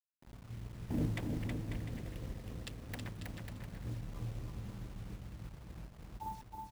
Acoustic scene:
elevator